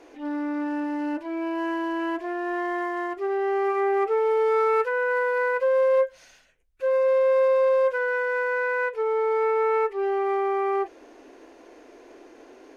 Flute - C major - bad-tempo-staccato
Part of the Good-sounds dataset of monophonic instrumental sounds.
instrument::flute
note::C
good-sounds-id::6993
mode::major
Intentionally played as an example of bad-tempo-staccato
Cmajor, scale, neumann-U87, flute, good-sounds